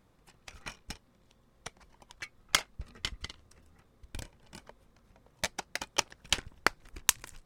Opening DVD cases, removing the DVD and putting them back. One case is a "double disc" case, with a flimsy plastic disc holder flopping around inside.